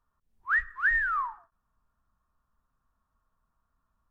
FietFieuw Wistle
I created a soundeffect with the wistle sound people make when they see someone the like.